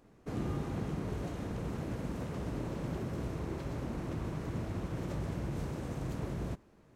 Katuhäly, kaupunki, talvi / Street in the city in the center of Helsinki in the 1970s, winter, cars, trams, footsteps, constant traffic, horn 3:10
Katuliikennettä Helsingissä Kolmen Sepän patsaalla 1970-luvulla. Autoja, askeleita, raitiovaunu, 3'10" auton torvi. Tasaista kaupunkiliikennettä.
Paikka/Place: Suomi / Finland / Helsinki
Aika/Date: 21.12 1978